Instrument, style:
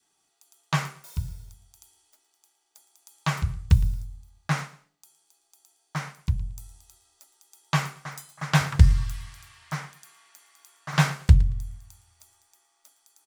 drum kit, rock